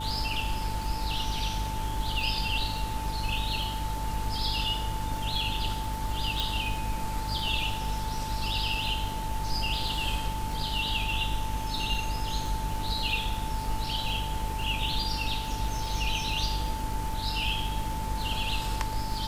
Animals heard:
Black-throated Green Warbler, Golden-crowned Kinglet, Northern Parula, Red-eyed Vireo, Yellow-rumped Warbler